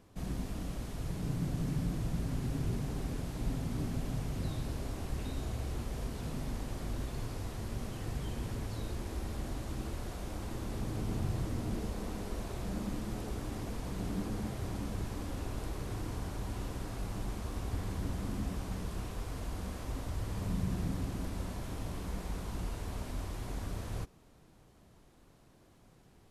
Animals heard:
Gray Catbird